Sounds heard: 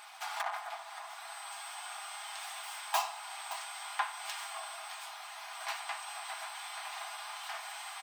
door open close, footsteps, light switch, vacuum cleaner